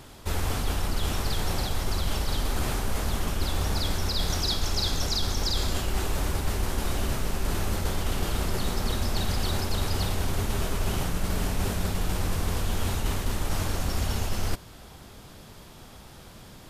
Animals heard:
Ovenbird